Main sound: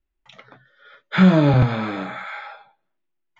sigh